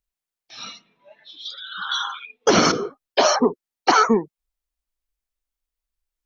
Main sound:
cough